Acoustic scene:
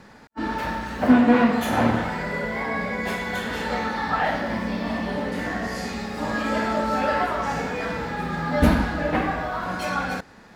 crowded indoor